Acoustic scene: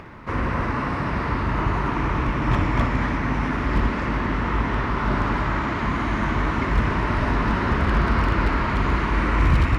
street